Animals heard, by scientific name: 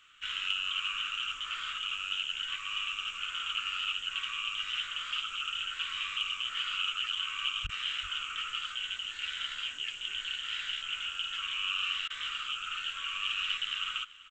Dendropsophus nahdereri, Leptodactylus latrans, Scinax perereca